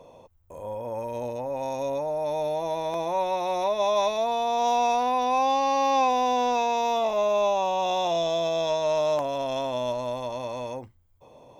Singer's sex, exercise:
male, scales